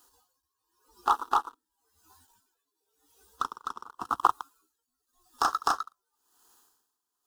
item fall drop
tossing and dropping a toilet paper dowel
drop, fall